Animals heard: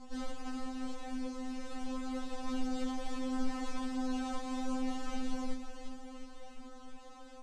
Purple Finch, Red-eyed Vireo